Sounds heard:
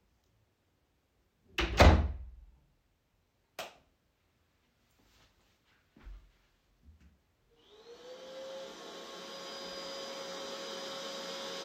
door open close, footsteps, light switch, vacuum cleaner